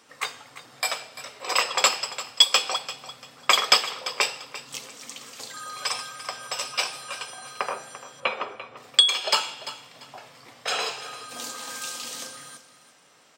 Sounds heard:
cutlery dishes, phone ringing, running water